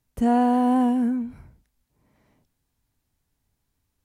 Female Vocal SIngle Note B
Single notes sung and recorded by me. Tried to name the pitch so you could organize it better
sing, female, voice